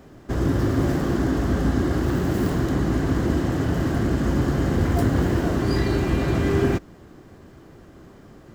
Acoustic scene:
subway